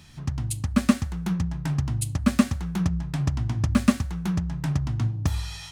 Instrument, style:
drum kit, rock